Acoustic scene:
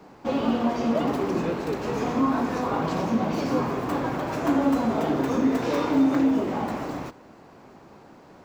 subway station